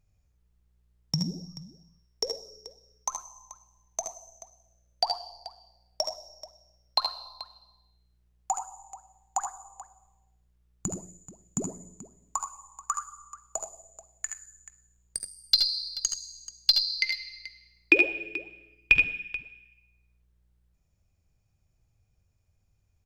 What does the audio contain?
Electronic water drop
Simulated water drops made on Korg EMX1, noise cancellation and edited through Audacity
drop, electronic, fx, water